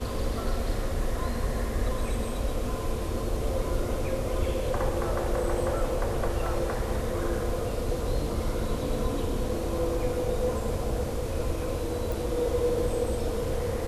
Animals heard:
Canada Goose, Yellow-bellied Sapsucker